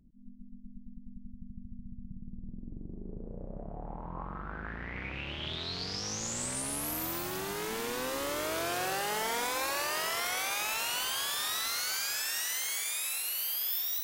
Riser Pitched 05
Riser made with Massive in Reaper. Eight bars long.